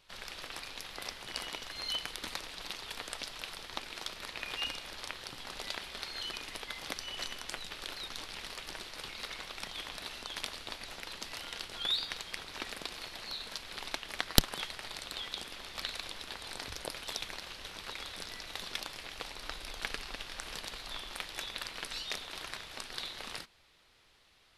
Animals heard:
Iiwi